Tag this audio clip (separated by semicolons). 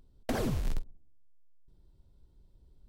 Bang; Fire; Gun; Shot; Light; Rifle; Gunshot; videgame; Shoot; Blaster; Heavy; Loud; Machine; Rikochet; Pulse; Pew; Laser; SciFi